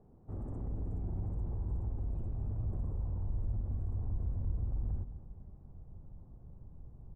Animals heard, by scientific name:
Yoyetta robertsonae